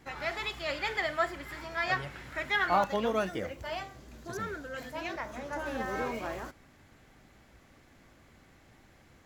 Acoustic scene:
crowded indoor